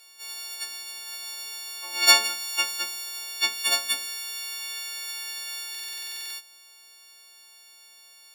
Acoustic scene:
kitchen